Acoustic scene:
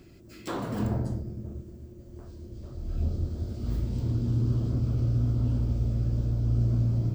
elevator